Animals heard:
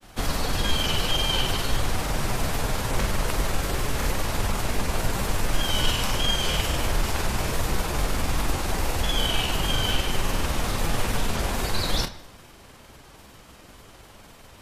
Blue Jay, Common Yellowthroat, Ovenbird